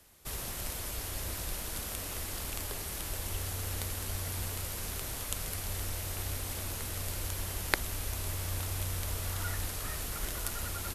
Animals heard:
Erckel's Francolin